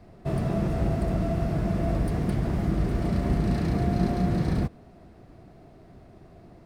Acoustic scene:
subway